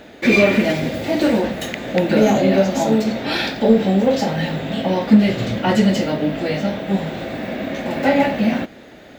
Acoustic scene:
elevator